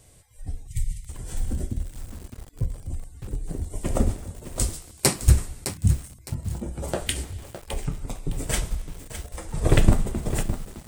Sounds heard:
cat, domestic animals and pets, animal